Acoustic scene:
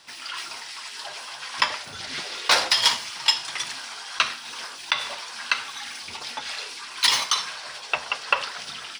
kitchen